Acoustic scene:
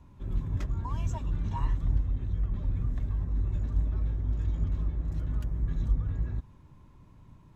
car